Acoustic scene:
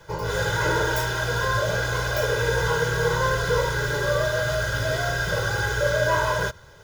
cafe